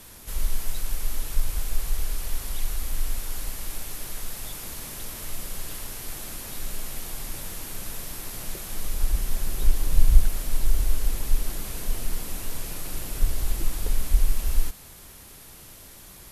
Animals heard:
House Finch